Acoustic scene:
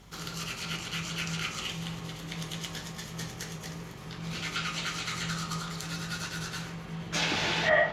restroom